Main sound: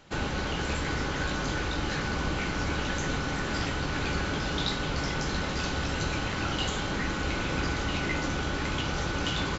pump